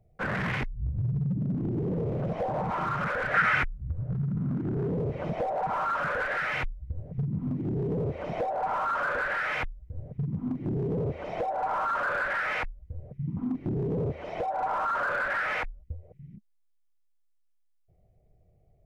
jovica flowerLoop-80 bassline
sphere, remix, texture, atmos